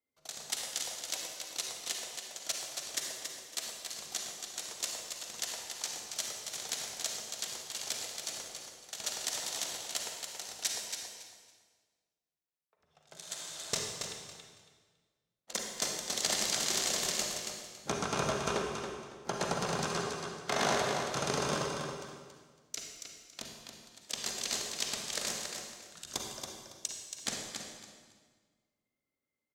A full range of sounds produced by an old German Mercedes typewriter.
mercedes, click, ding, type, vintage, mechanical, keyboard, typewriter, clunk, typing